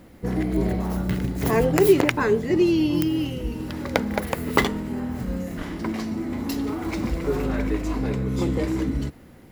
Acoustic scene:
crowded indoor